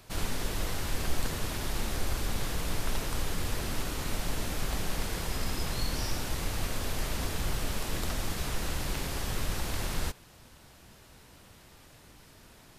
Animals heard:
Black-throated Green Warbler